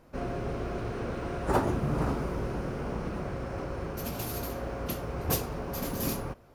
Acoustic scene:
subway